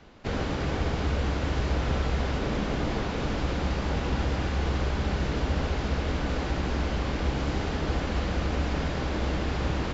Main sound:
fan